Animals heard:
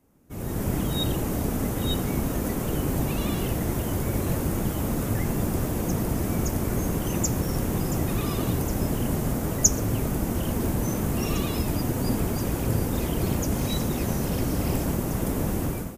Beautiful Sunbird, Pygmy Batis, Rufous Chatterer